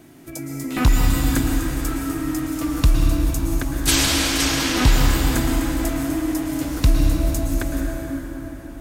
beat combio 8
guitar, explosion sound and beat sampled by Logic
120-bpm, beat